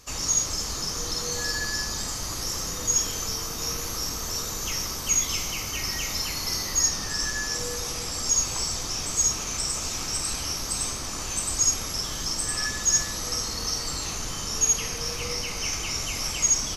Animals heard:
Cinereous Tinamou, Gray-fronted Dove, White-winged Becard, unidentified bird